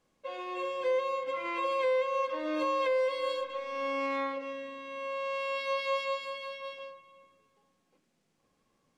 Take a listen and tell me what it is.
Baroque Phrases on Violin. Improvising some kind of D Major Scale going Up and/or Down while adding some Ornamentation.